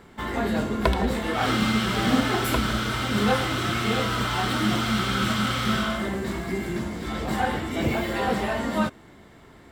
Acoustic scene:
cafe